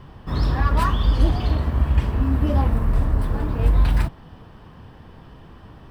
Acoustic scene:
park